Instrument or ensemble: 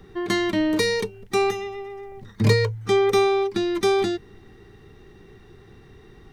acoustic guitar